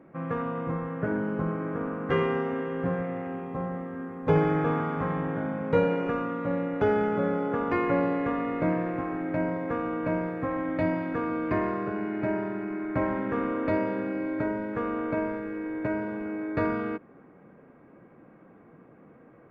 upright piano loop 7000924 083bpm
piano, upright, old, melancholic